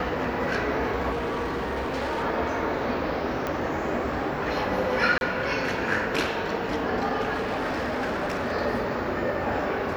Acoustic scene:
crowded indoor